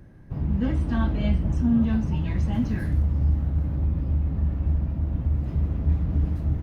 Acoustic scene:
bus